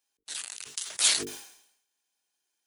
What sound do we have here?
A ripping cloth or fabric
Original recording: "Cloth Rip" by Paw Sound, cc-0